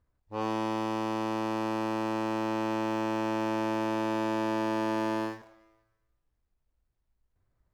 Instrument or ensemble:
accordion